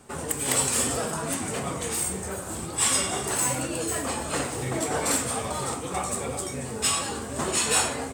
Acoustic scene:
restaurant